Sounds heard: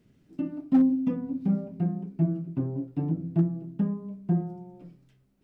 bowed string instrument, musical instrument, music